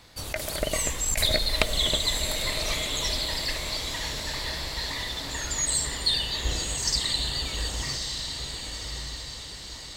Sound of birds in march at St Albans City.